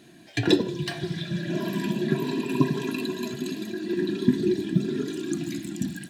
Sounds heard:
liquid